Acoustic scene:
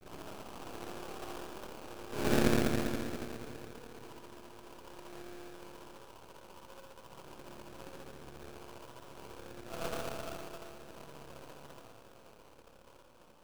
elevator